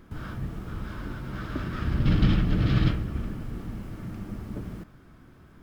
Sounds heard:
wind